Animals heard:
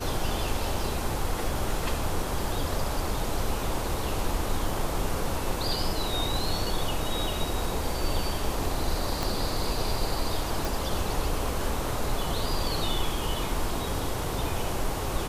Chestnut-sided Warbler, Eastern Wood pewee, Pine Warbler, Veery, White-throated Sparrow